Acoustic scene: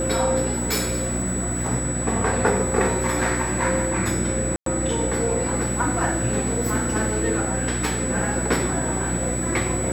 crowded indoor